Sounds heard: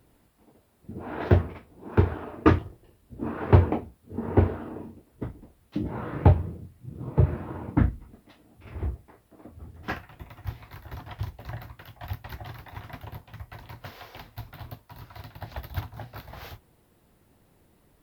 keyboard typing, wardrobe drawer open close